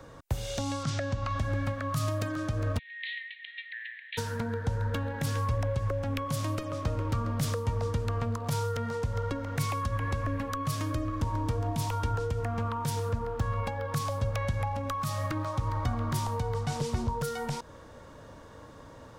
Technology - Upbeat Loop
A upbeat loop that is fun to listen to.
joy, happy, loop, techno